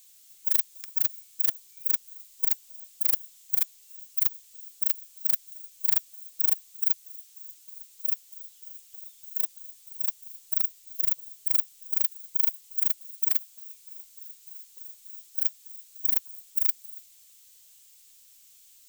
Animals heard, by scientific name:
Platycleis albopunctata